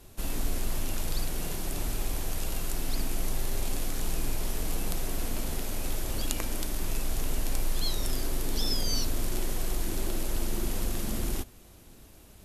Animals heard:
Hawaiian Hawk